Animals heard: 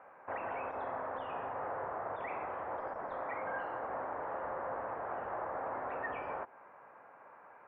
Gray Catbird